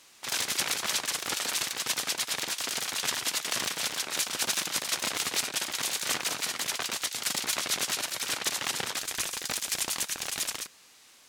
Mechanical, transformation, Clicks, mechanism, press, gear, long effect.